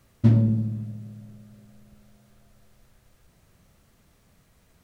tom - Gretsch Cat Maple 10 - buzz - 1
Gretsch Catalina Maple tom. 10 inch.
10, drums, gretsch, high, maple, tom